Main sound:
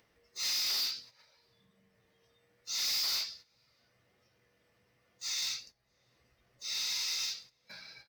sniff